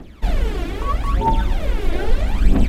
Traffic light for pedestrians. People talking in Japanese. Traffic. Music in the background.
20120807